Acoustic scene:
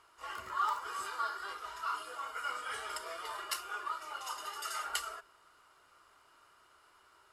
crowded indoor